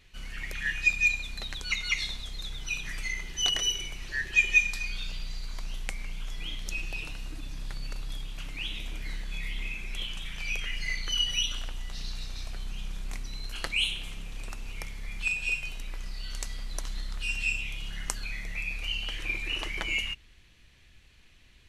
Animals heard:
Iiwi, Red-billed Leiothrix, Warbling White-eye